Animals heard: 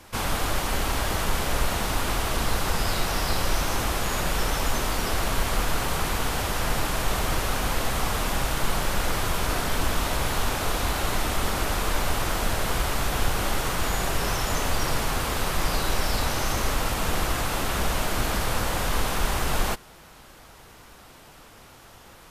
Black-throated Blue Warbler, Brown Creeper